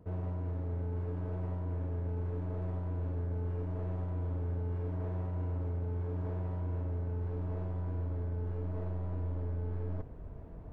An empty interstellar freighter cruising for about 45 seconds and then accelerates to a maximum.
acceleration, drone, empty, Modulating, reflections, vibrato